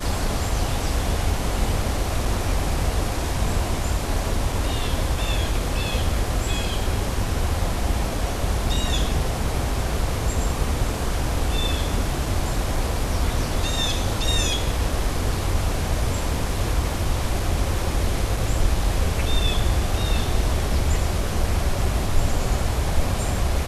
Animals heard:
Black-capped Chickadee, Blue Jay